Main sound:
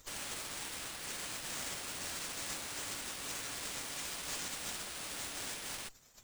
fan